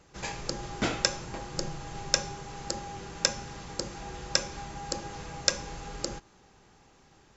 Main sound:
valve